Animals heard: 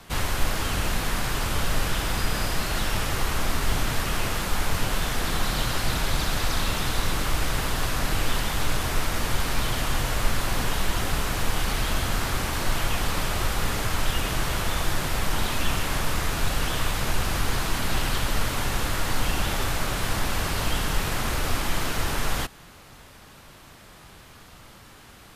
Black-throated Green Warbler, Ovenbird, Red-eyed Vireo